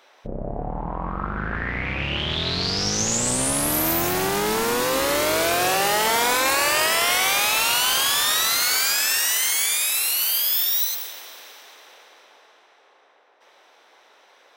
Riser Pitched 05b
Riser made with Massive in Reaper. Eight bars long.
dance, edm, percussion, synth, techno, trance